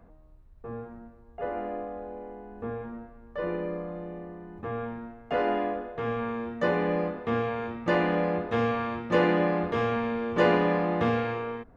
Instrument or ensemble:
solo piano